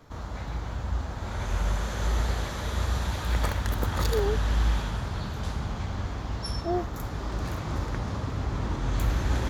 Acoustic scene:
street